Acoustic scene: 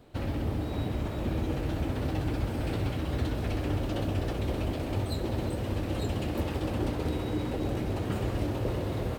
subway station